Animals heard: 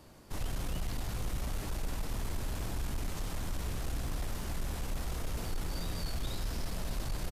American Goldfinch, Black-throated Green Warbler